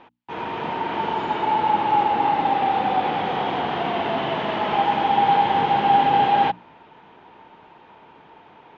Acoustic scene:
subway station